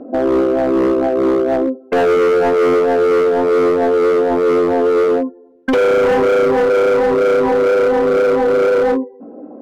Simple calming sounding synth chords played on FL Studio. Recorded and processed in audacity.
This sound was created at: 30 July 2020, 9:40:11 PM GMT+10
Note: Sounds are better sounding when downloaded.
pad, nostalgic, notes, synth, ambience, electronic, drone, calm, chord, effect, noise, Nostalgia, ambient, soothing, soundscape, atmosphere, sci-fi, sound, ambiance